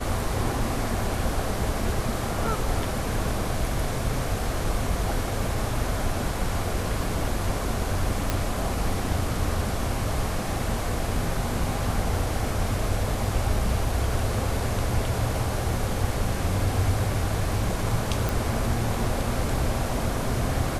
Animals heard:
Canada Goose